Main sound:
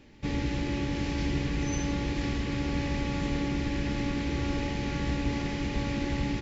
fan